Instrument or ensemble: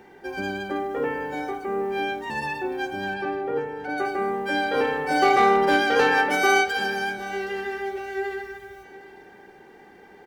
accompanied violin